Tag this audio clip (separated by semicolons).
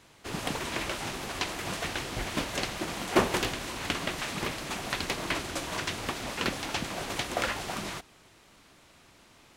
environment; field-recording; phonography